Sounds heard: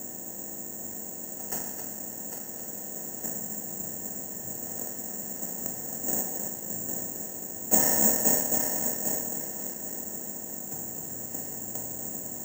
cutlery dishes, footsteps, keyboard typing, light switch